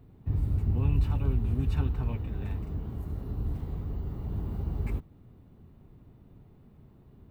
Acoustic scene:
car